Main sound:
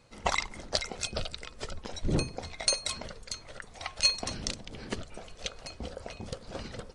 dog bark